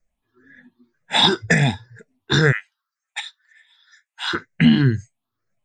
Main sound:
throat clearing